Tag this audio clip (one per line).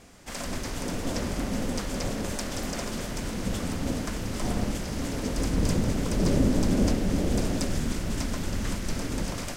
weather
thunder
atmosphere